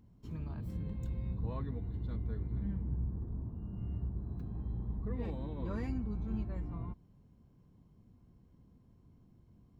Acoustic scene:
car